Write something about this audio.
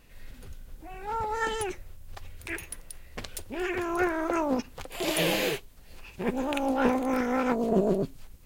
angry cat
don't worry she wasn't bothered too much to get this, my two cats just don't always get along very well
cat, growl, hiss, growling, hissing, animal, pet, feline, cats, cat-hissing, pets